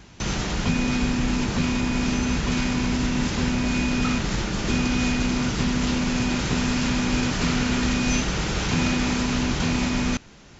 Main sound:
slide rail